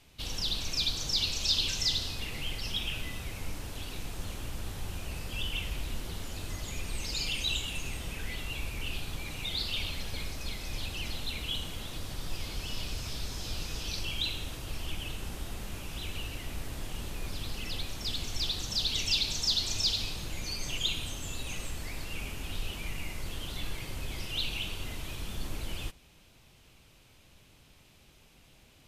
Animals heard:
American Robin, Blackburnian Warbler, Ovenbird, Red-eyed Vireo, Rose-breasted Grosbeak